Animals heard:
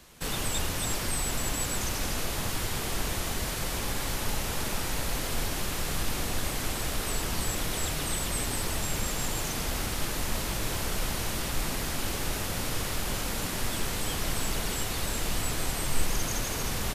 Golden-crowned Kinglet